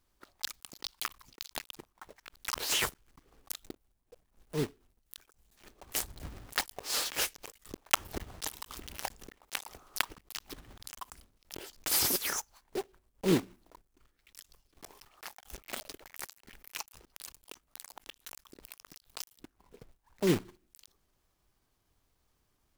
Banana Munching
Nom nom. Tasty!
Recorded with Zoom H2. Edited with Audacity.
banana, bananas, chomp, comedic, comedy, eat, eating, food, fooding, fruit, health, healthy, nom, nomnom, nourishment, tasty